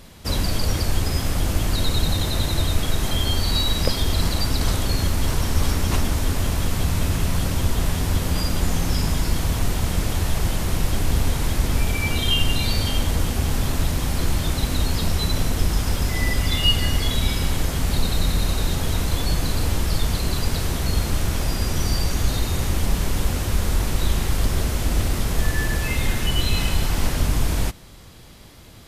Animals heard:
Hermit Thrush, Winter Wren